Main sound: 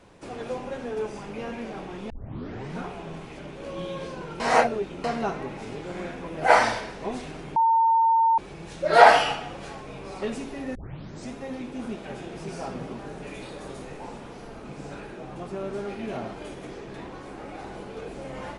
cough